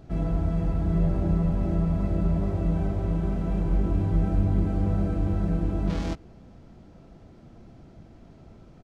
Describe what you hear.
Invalid Argument
Perfect background music for urbex, sci-fi, or horror films.
creepy, analog, synth, dark, atmospheric